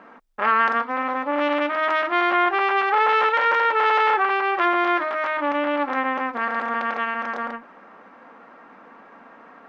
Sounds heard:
trumpet, brass instrument, musical instrument, music